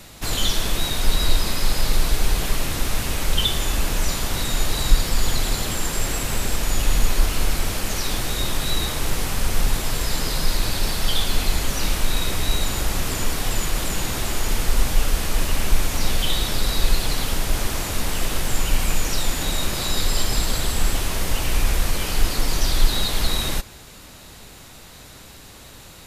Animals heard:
American Robin, Golden-crowned Kinglet, Mountain Chickadee, Red-breasted Nuthatch, Western Tanager, Yellow-rumped Warbler